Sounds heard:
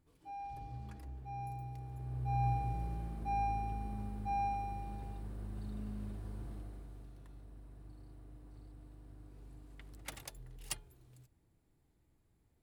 engine starting, engine